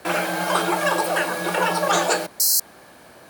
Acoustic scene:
cafe